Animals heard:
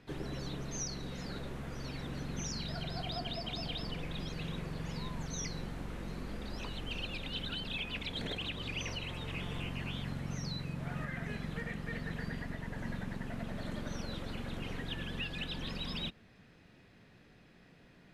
Erckel's Francolin, Hawaii Amakihi, House Finch, Warbling White-eye